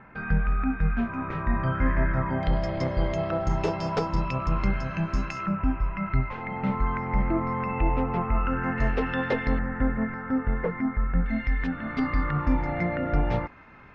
BCO - kirkkopuisto
An ambient, electronic atmosphere with warm chords and shimmering melodies.
ambient, dreamy, drone, electronic, evolving, experimental, pad, soundscape, space, synth